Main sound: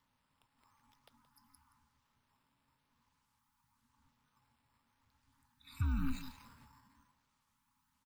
sigh